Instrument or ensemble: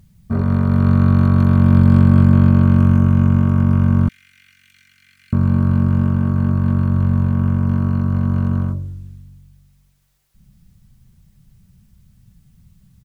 contrabass